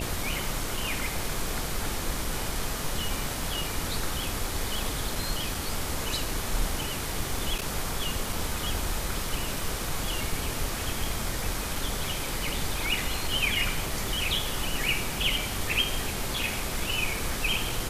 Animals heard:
American Robin, Black-headed Grosbeak